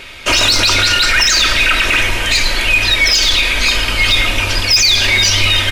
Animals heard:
Hawaii Amakihi, Hawaii Creeper, Japanese Bush Warbler, Omao, Red-billed Leiothrix, Warbling White-eye